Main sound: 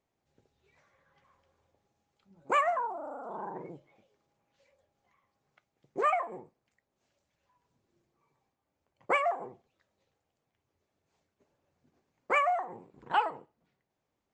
dog bark